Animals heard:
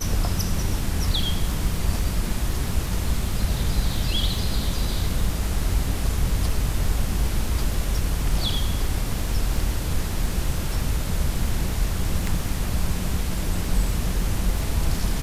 Blue-headed Vireo, Ovenbird